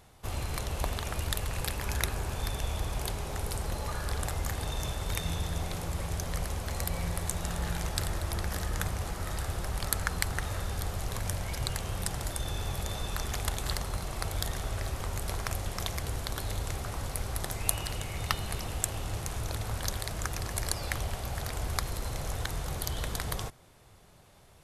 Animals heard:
Blue Jay, Blue-headed Vireo, Great Crested Flycatcher, Red-bellied Woodpecker